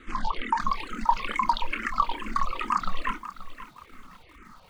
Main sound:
stream or river